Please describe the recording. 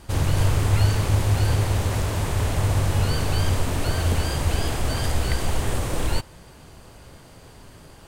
Sounds of Lakeside including water washing, wind, power boat, distant traffic, birds etc. Recorded at Angle Park - Chipping Norton Lake, Sydney Australia. Record Date: 06-FEBRUARY-2010